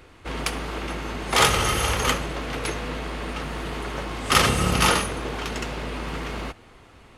On April 4, 2017, the water main in front of my partner's apartment and my studio broke. While I was working on mixing a song in my studio I heard, almost FELT, a massive sound coming from outside. Lots of bass. It was such a cool sound that I just HAD to capture it. It was a "tamper," a tractor that was tamping the ground back down after the line had been repaired and the hole filled in.
I got two recordings of it; this is the second one. This recording has less bass and more of the mechanical sounds of the tamper itself.
Recorded on iPhone 6 Plus 128 GB